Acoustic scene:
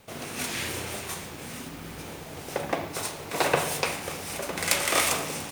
elevator